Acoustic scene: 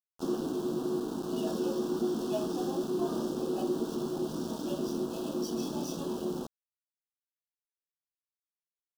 subway